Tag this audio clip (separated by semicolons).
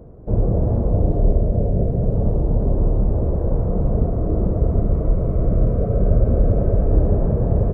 Giuseppe-Cordaro; Makenoise; Morphagene; Sicily; Volcano